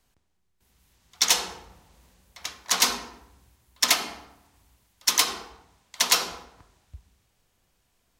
movimiento repetitivo del seguro del porton
llave, metal, mover